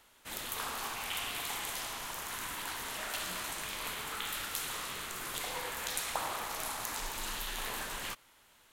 teufelsberg tropfen1
We spent the afternoon at the ruins of the abandoned radarstation on the top of Teufelsberg in Berlin. It had been raining in the morning so inside the whole building there were different kind of drops to record. this is a binaural-recording. it sounds amazing with headphones.